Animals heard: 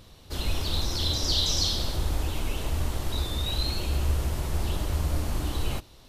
Eastern Wood pewee, Ovenbird, Red-eyed Vireo